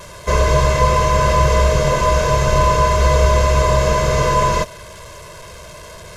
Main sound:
fan